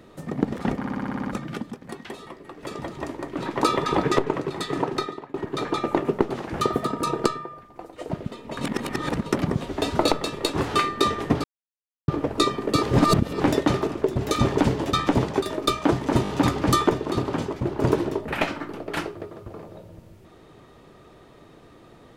Sounds For Earthquakes - Glasses in Closet 1
I'm shaking a wooden closet filled with glasses. My mom would have killed me if she saw me doing this. Recorded with Edirol R-1 & Sennheiser ME66.